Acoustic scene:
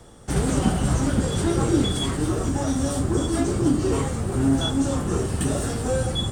bus